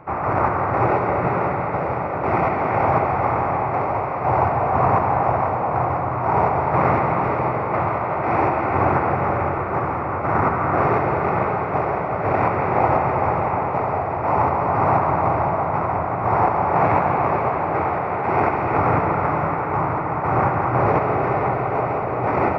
Alien Planet 3
abstract, alien, future, fx, lo-fi, organic, planet, sci-fi, sfx, sound-design, sounddesign, soundeffect, strange